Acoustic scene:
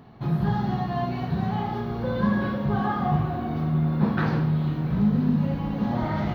cafe